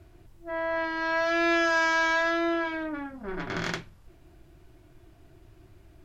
Door creaking.
Mic: Pro Audio VT-7
ADC: M-Audio Fast Track Ultra 8R
See more in the package doorCreaking
noise, creaking, door-creaking, door